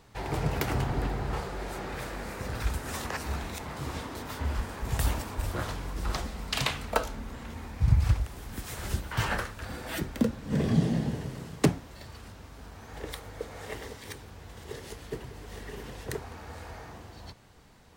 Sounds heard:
footsteps, light switch, wardrobe drawer open close